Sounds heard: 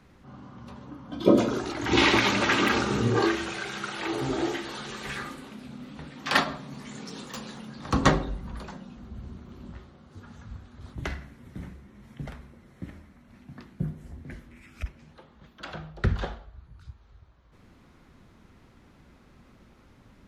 door open close, footsteps, light switch, toilet flushing